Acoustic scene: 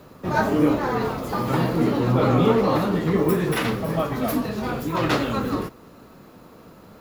restaurant